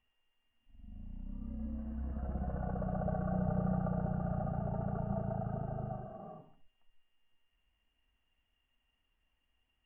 just a growl done by me but slowed down
growl, horror